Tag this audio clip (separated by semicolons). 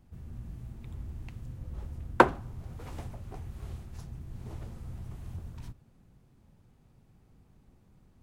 tap; fork; glass